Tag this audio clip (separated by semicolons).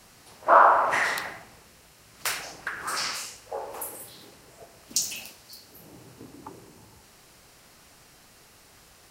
cave; cavern; drip; dripping; drips; drop; drops; mine; plop; plops; water; wet